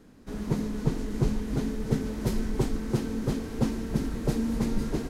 A short sound of a train starting, speeding up to almost full speed since it is an older train, communist model.